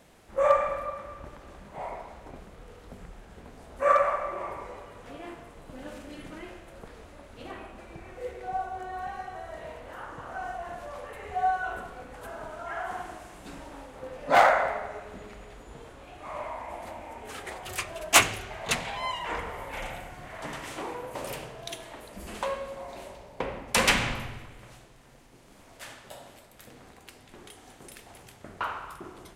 20100322.walking.home
recorded as I walked home, from busy streets with lots of traffic to the relatively quiet area where I live. Near the end you can hear my steps upstairs.